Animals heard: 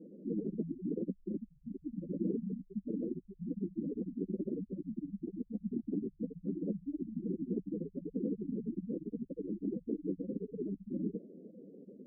American Crow